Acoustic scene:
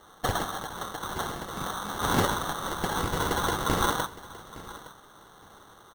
kitchen